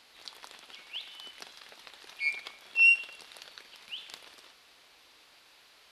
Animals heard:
Iiwi